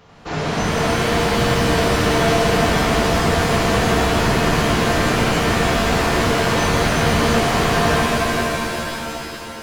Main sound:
fan